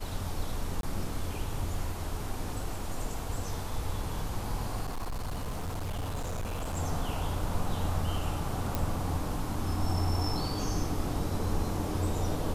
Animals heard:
Black-capped Chickadee, Black-throated Green Warbler, Ovenbird, Scarlet Tanager